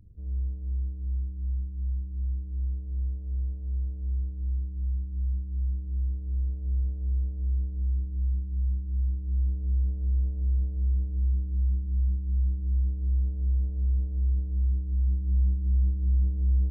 Live Sub bass riser
A basspulse rising and getting louder and heavier. Watch those subs! Cranked the drive gradually.
loud, sub